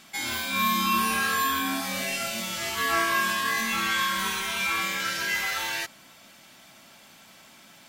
Granulated and comb filtered metallic hit
comb, grain, metal, resonant